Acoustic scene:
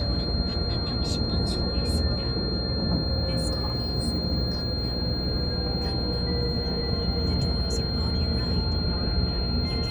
subway